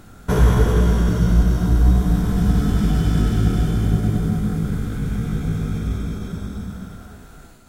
A horse vocalization edited using paulstretch and playing with tempo.
beast, chost, creature, ghoul, groan, growl, Halloween, haunted, horror, moan, monster, roar, scary, zombie